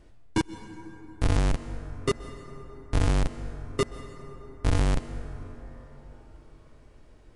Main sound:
beep or bleep